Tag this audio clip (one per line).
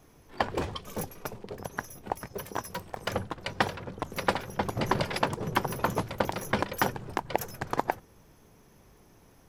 carriage
horse
wagon